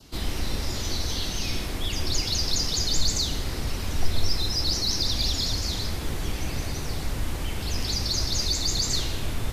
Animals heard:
Chestnut-sided Warbler, Eastern Wood pewee, Ovenbird, Scarlet Tanager